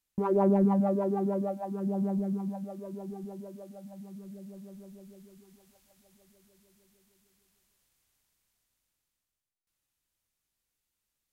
soft rubber
twang-like sound emulating a ruler movement